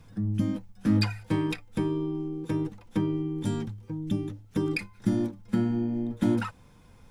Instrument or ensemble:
acoustic guitar